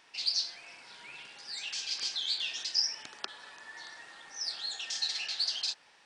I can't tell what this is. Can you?
Morning Sound shot from Tunisia.
morning, birds, rooster, dawn